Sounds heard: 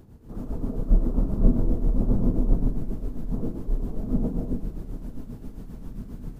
thunder, thunderstorm